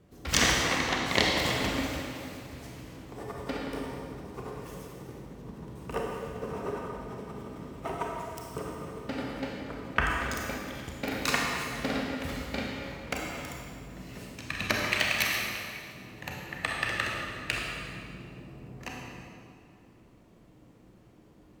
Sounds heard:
keyboard typing